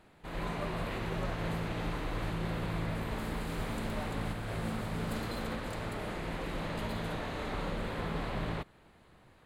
Marylebone - Taxis outside station